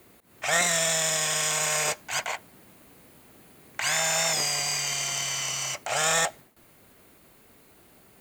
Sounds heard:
camera, mechanisms